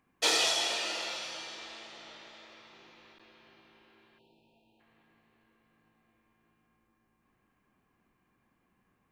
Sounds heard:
crash cymbal, cymbal, percussion, musical instrument, music